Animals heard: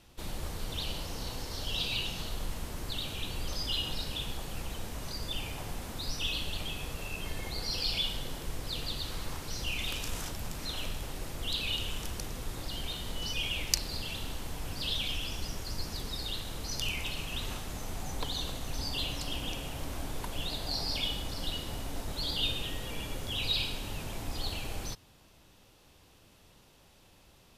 Black-and-white Warbler, Chestnut-sided Warbler, Ovenbird, Red-eyed Vireo, Wood Thrush